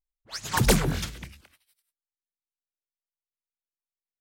SciFi Gun - Plasma Slinger
Plasma, Pulse, Laser, Weapon, Ball, Gun